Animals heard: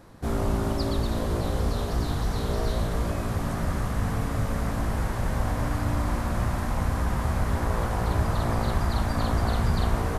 American Goldfinch, Ovenbird